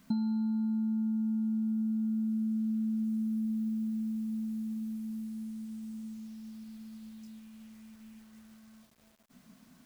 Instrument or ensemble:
vibraphone